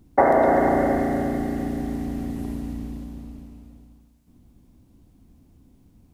Impulse responses made with a cheap spring powered reverb microphone and a cap gun, hand claps, balloon pops, underwater recordings, soda cans, and various other sources.
convolution, impulse, response, reverb, spring